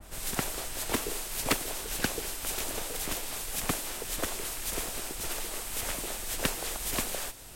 Gate to outdoor horse pen opens, footsteps, gate closes. Footsteps on grass and gravel